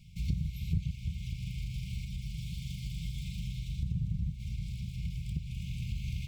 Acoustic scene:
street